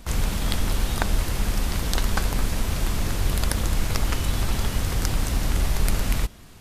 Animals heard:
Hermit Thrush